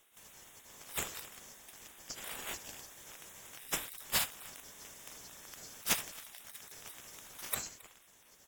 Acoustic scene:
kitchen